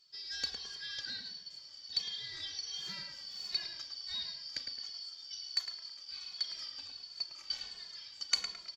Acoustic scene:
residential area